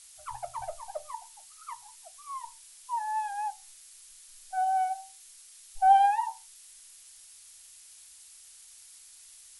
window finger rub
Rubbing a window with my own finger.